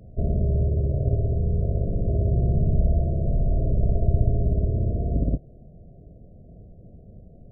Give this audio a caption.
ZOOM0003 Tr1 trim3
Deck of an alien spaceship